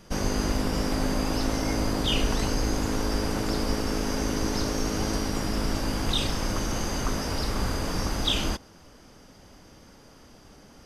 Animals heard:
Boat-billed Flycatcher